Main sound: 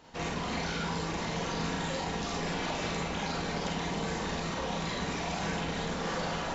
pump